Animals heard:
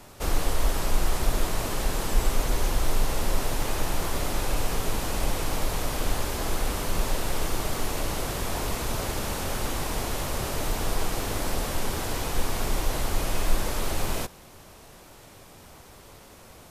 Golden-crowned Kinglet, Red-breasted Nuthatch